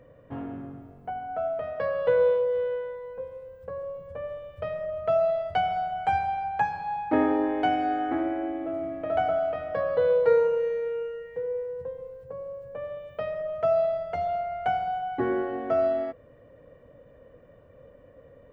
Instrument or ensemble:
solo piano